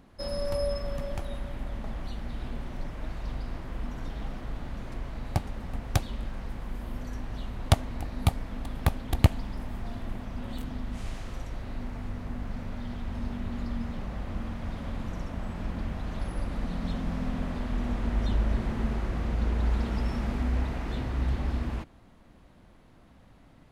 0214 Park Canovas
Birds, traffic, people talking Spanish and walking.
20120324
caceres, spanish